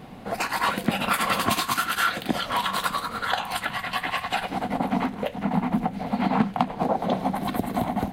Tooth brushing
Testing my binaural mics.
Listen with headphones for binaural effect.
Recorded with Soundman OKM II mics and a ZOOM H2N.
bathroom, binaural, stereo, toothbrush, tooth-brushing